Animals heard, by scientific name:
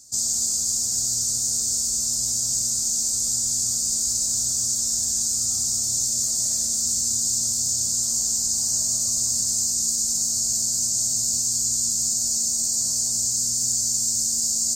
Chremistica ochracea